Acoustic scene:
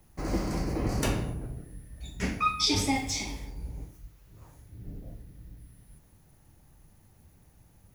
elevator